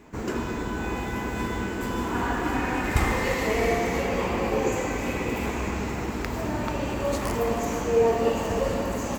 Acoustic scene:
subway station